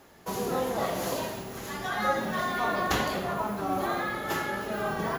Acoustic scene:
cafe